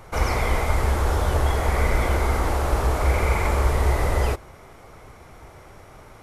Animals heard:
Gray Catbird